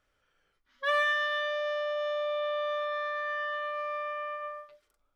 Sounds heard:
wind instrument and woodwind instrument, musical instrument, music